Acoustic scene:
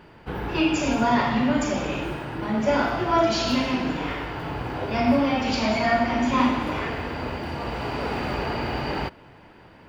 subway station